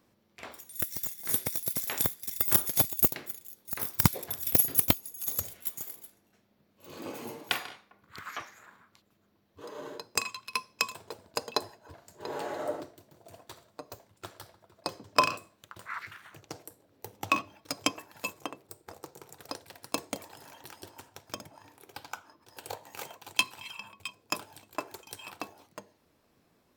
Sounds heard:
cutlery dishes, footsteps, keyboard typing, keychain